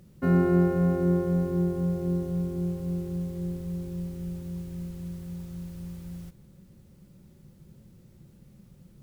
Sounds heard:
acoustic guitar, strum, guitar, plucked string instrument, musical instrument, music